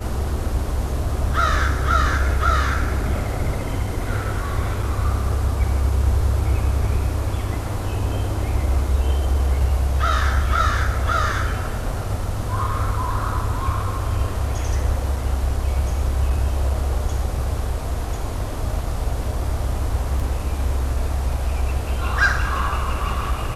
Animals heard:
American Crow, Downy Woodpecker, unidentified bird